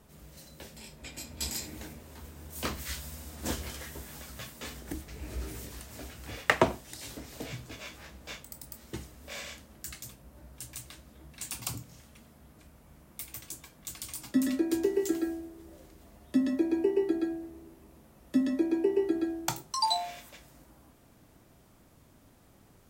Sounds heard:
cutlery dishes, footsteps, keyboard typing, phone ringing